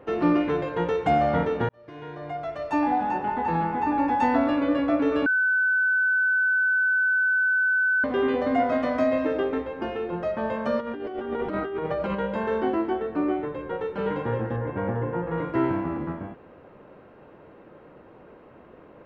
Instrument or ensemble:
solo piano